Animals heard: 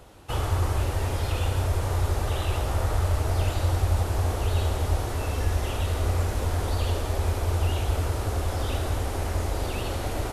Red-eyed Vireo, Wood Thrush